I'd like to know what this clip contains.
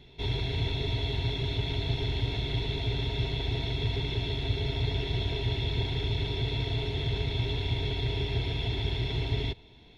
AC Compressor (on)
Using an automotive stethoscope on an AC compressor.
compressor, sound, stethoscope, AC